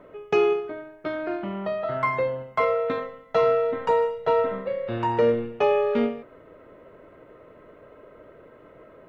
Song1 PIANO Fa 4:4 80bpms
Fa, bpm, Chord, 80, Piano, blues, HearHear, loop, rythm, beat